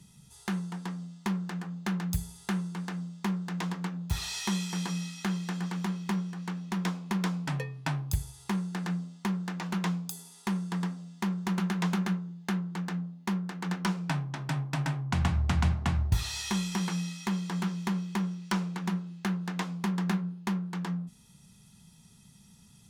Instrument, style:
drum kit, jazz